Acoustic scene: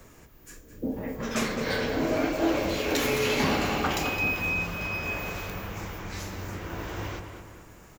elevator